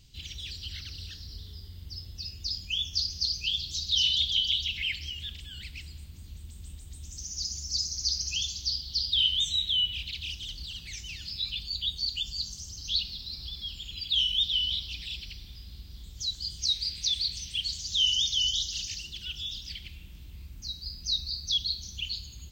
Linnunlaulu, lintuja metsässä / Birdsong, birds singing lively in the woods in the spring, e.g. redwing, chaffinch, wood warbler, pied flycatcher
Linnut laulavat vilkkaasti metsässä, kevät, mm. punakylkirastas, peippo, sirittäjä, kirjosieppo.
Paikka/Place: Suomi / Finland / Lohja, Karkali
Aika/Date: 09.05.1996
Birds, Birdsong, Field-Recording, Finland, Finnish-Broadcasting-Company, Linnunlaulu, Linnut, Luonto, Nature, Soundfx, Spring, Tehosteet, Yle, Yleisradio